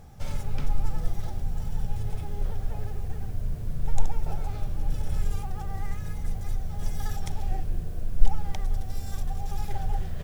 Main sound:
mosquito